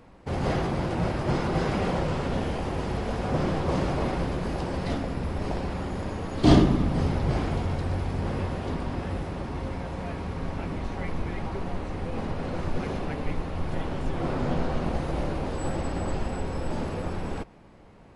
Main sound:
jackhammer